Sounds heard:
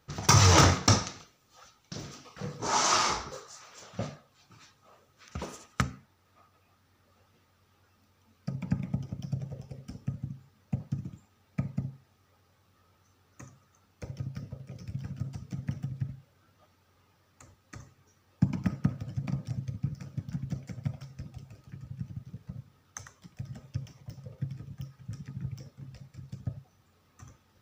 keyboard typing